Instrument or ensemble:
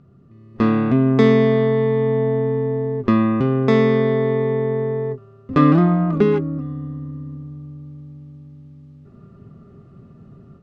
acoustic guitar